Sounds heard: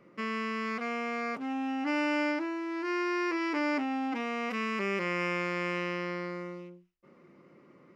wind instrument and woodwind instrument, musical instrument, music